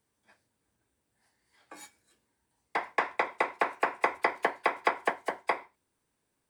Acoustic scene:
kitchen